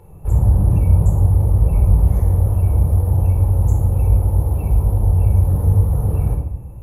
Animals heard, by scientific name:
Neoconocephalus triops